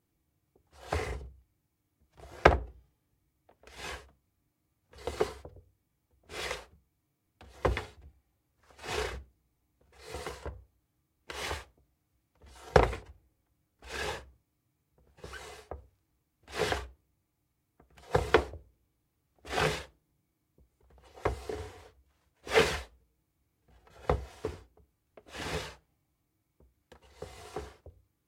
Pushing Pulling Chair Table Wooden Furntiure Across Hard Floor Pack
Dragged, Kitchen, Pulling, Pull, Wooden, Concrete, Table, Wooden-Chair, Drag, Wooden-Table, Moving, Pushing, Foley, Floor, Slide, Chair, Tug